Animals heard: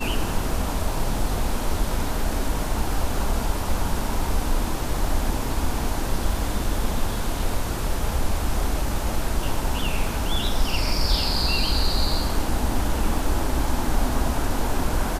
Pine Warbler, Scarlet Tanager